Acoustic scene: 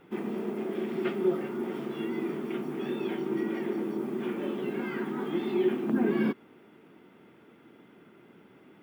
park